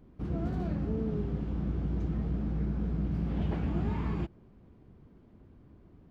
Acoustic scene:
subway